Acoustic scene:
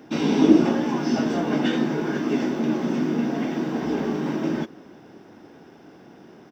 subway